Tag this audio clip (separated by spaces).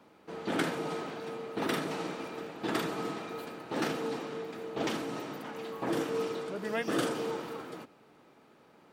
percussive pile-driver construction industrial outdoors